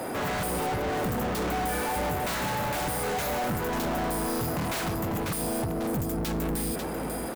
OHC 458 - Hotdog Hiphop
HipHop Synth LoFi HotDog